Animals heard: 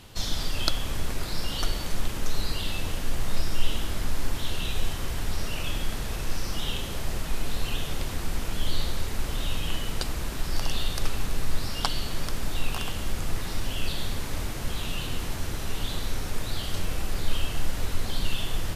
Ovenbird, Red-eyed Vireo